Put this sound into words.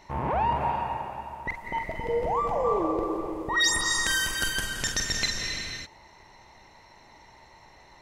A monotron solo (aka noodling) with reverb added.
No noise-reduction or EQ has been applied.